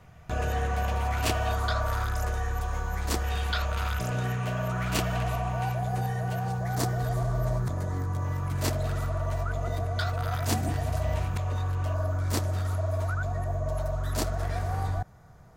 a bunch of owls - Song jump 4
Triphop/dance/beat/hiphop/glitch-hop/downtempo/chill
bass, chill, dance, down, drum, electro, experimental, glitch, instrumental, looppack, tempo, trip